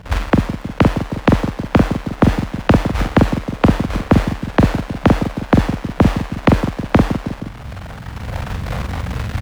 Part of 7 sounds from Corona sound pack 01\2022. All sounds created using Novation Bass Station II, Roland System 1 and TC Electronics pedal chain.
Unfinished project that I don't have time for now, maybe someone else can love them, put them together with some sweet drums and cool fills, and most of all have a good time making music. <3
deep, kick, low